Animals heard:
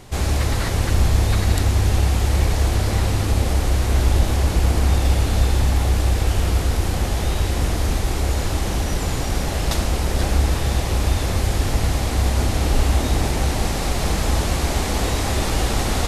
Blue Jay, unidentified bird